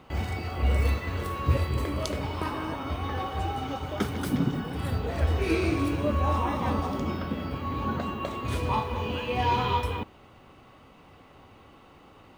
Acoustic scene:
park